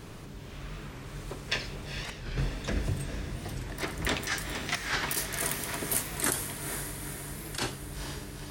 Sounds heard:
door open close, keychain